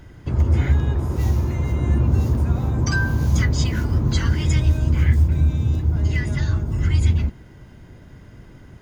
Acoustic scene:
car